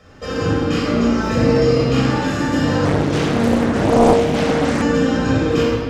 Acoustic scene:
cafe